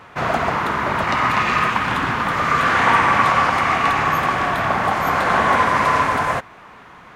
Driving in Streamwood IL with the windows down (05-04-2009)
An excerpt from some in-car driving recordings I made with the windows wound down. My starting point is geotagged. I first turn right out of Trail Ridge Court in Streamwood, IL, then wait to turn left at the intersection of Schaumburg Road and South Sutton Road. I then head north on IL Route 59. The car is a 1996 Chrysler LHS 3.5L V6 (note the recognizable sound of the creaky Chrysler transmission as I slow to a stop). My recording setup was two Audio Technica AT851A boundary mics, mounted upside down on the interior roof and facing out of the driver and passenger windows (with appropriate wind protection), running through a mixer into a Zoom H4.